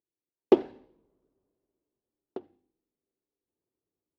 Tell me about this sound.
Windows being broken with various objects. Also includes scratching.
break, breaking-glass, indoor, window